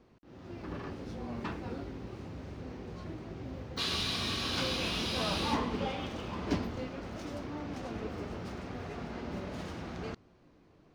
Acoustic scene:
subway